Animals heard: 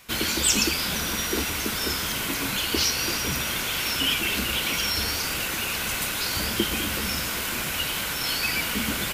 African Paradise-Flycatcher, Speckled Mousebird